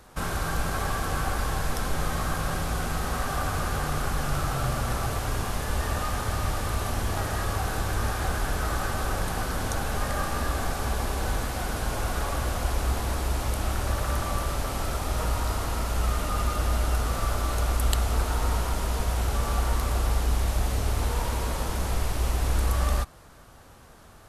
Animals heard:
Canada Goose